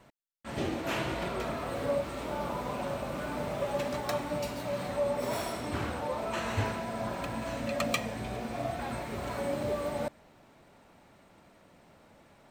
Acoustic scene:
restaurant